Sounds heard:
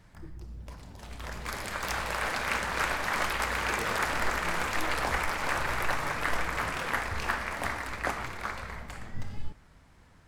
applause, crowd, human group actions